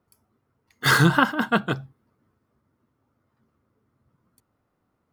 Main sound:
laughter